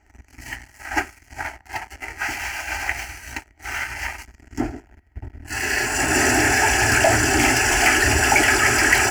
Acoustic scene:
kitchen